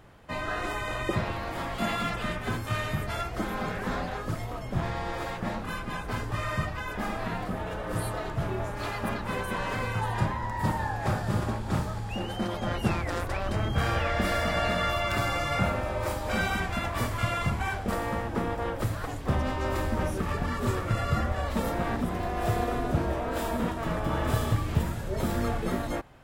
Recorded at the Denver St. Patrick's Day Parade with Sonic Studios DSM-6 microphones into a Sony PCM-M10.
parade, marching